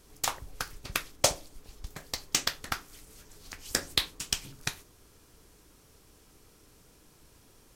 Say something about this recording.
This sound is part of the sound creation that has to be done in the subject Sound Creation Lab in Pompeu Fabra university. It consists on a man havbing a self-massage with aftershave after shaving.